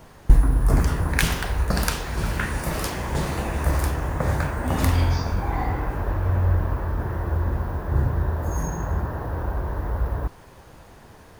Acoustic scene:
elevator